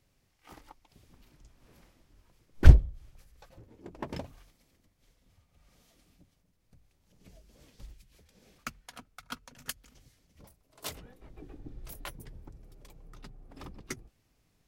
LR FRONT INT CAR DOOR SHUT MVT cricket eve
This is entering a car and car start from the perspective of the interior of a car with the doors and windows shut. This was recorded with an H2 in 4 channel mode. This is the front pair. quiet evening ambience low level.